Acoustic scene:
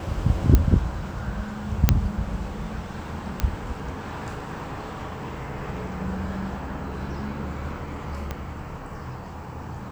residential area